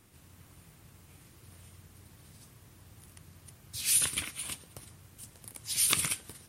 turn pages
book, pages